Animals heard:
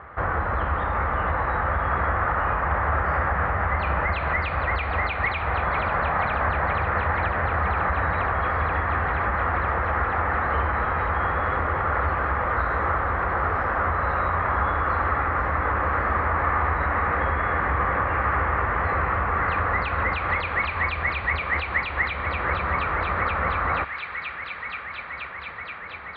American Crow, Black-capped Chickadee, Gray Catbird, Northern Cardinal